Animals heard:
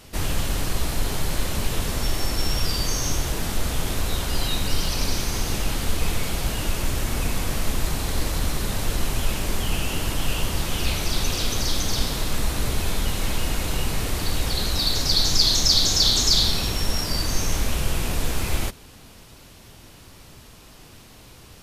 American Robin, Black-throated Blue Warbler, Black-throated Green Warbler, Ovenbird, Scarlet Tanager, Veery